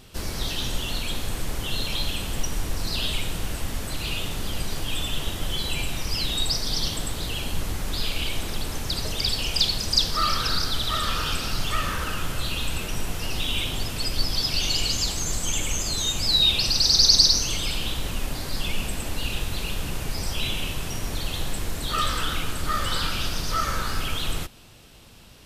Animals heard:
American Crow, Black-and-white Warbler, Black-throated Blue Warbler, Chestnut-sided Warbler, Mourning Warbler, Ovenbird, Red-eyed Vireo